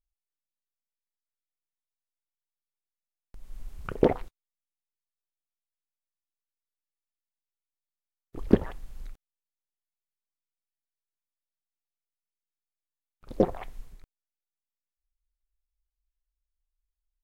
When you get a big gulp.